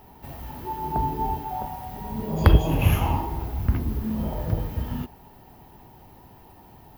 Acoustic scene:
elevator